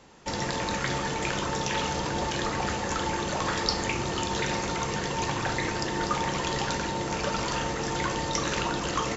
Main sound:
pump